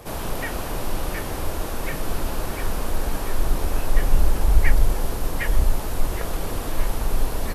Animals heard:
Erckel's Francolin